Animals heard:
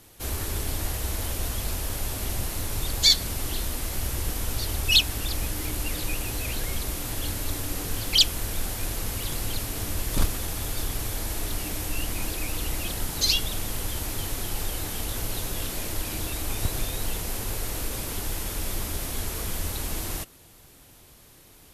Chinese Hwamei, Hawaii Amakihi, House Finch